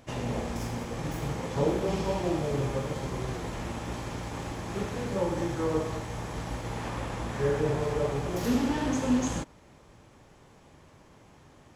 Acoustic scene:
subway station